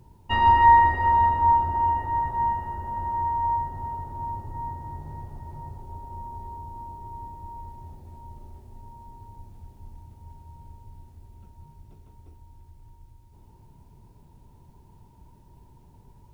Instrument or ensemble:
grand piano